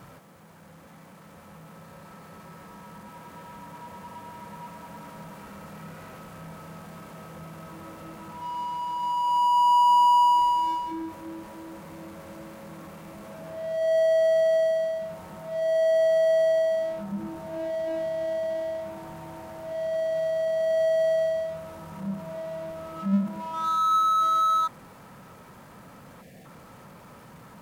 dreaming SMETAK - 28.08.2015; ca. 17:50 hr
"dreaming Smetak" is a sound installation for 36 microtonal, aeolian, acoustic guitars based on the original idea and concepts of the composer Walter Smetak (1913-1984). It was a commission of the DAAD Artists-in-Berlin Program for the mikromusik - festival for experimental music and sound art. It took place in the attic of the Sophienkirche in Berlin and was opened for visitation between the 27th and 30th of August 2015.
For this version of it, 18 acoustic guitars were used as active sound sources while other 12 served as loudspeakers – mounted with small transducers –, and the remaining 6 were simply placed as visual objects in contrast to the ironmongery structure of the attic ceiling of the church. The first group of guitars were equipped with contact microphones attached to specially designed preamplifiers. Their sound actor was only and solely the wind.
acoustic-guitar, Aeolian-harp, Aeolian-sound, sound-art, sound-installation, Walter-Smetak